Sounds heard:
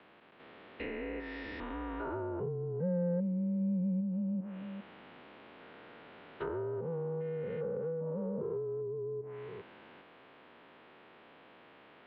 female singing, singing, human voice